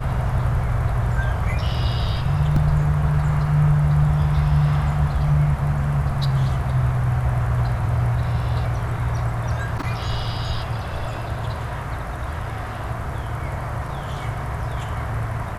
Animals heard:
Common Grackle, Northern Cardinal, Red-winged Blackbird, Song Sparrow